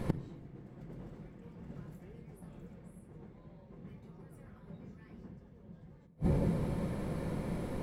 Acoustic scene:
subway